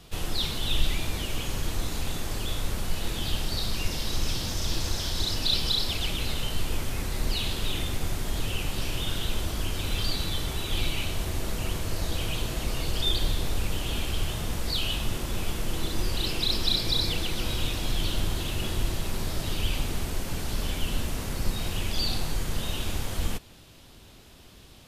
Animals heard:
Blue-headed Vireo, Mourning Warbler, Ovenbird, Red-eyed Vireo, Rose-breasted Grosbeak, Veery